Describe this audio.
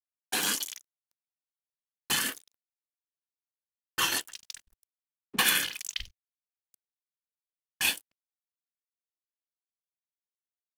Spitting Blood 01
Recording of spitting liquid. Recorded using a Sennheiser 416 and Sound Devices 552.